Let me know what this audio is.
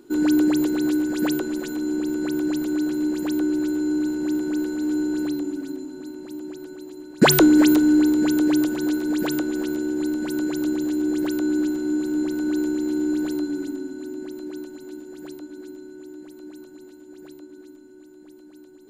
Bell sound with bubbly background. Made on a Waldorf Q rack